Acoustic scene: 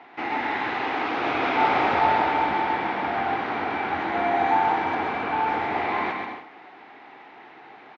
street